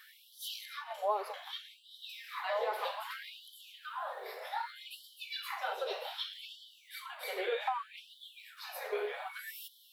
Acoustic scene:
crowded indoor